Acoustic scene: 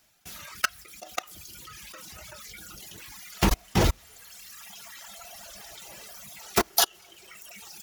kitchen